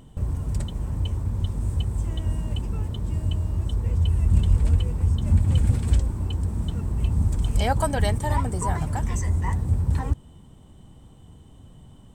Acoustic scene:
car